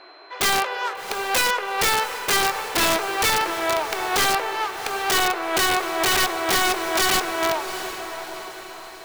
Cloudy Fart Melody
The cloudy melody was made from recorded real fart just for fun.
Enjoy!
atmospheric, farting, sound, sound-effect